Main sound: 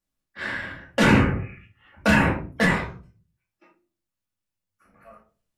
cough